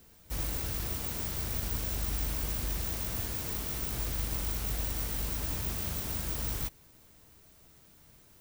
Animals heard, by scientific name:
Saga hellenica